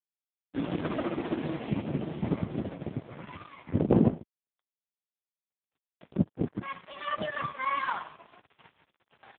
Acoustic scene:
park